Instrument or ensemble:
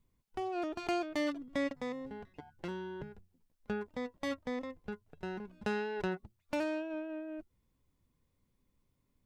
acoustic guitar